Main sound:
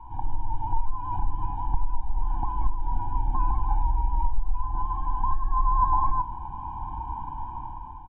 mosquito